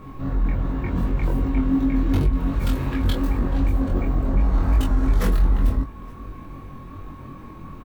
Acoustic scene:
car